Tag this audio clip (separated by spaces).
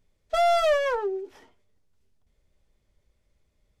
jazz sampled-instruments sax